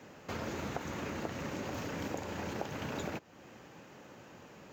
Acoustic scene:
street